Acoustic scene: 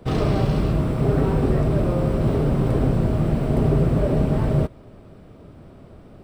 subway